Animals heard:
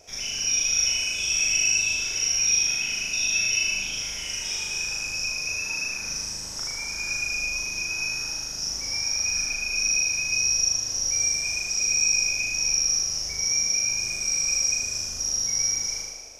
Black-faced Antthrush, Buff-breasted Wren, Thrush-like Wren